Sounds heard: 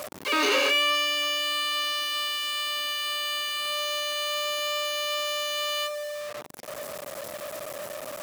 bowed string instrument, musical instrument, music